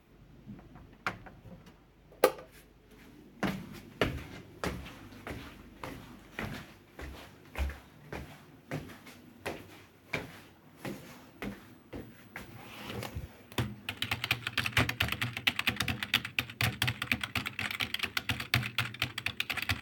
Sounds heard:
door open close, footsteps, keyboard typing, light switch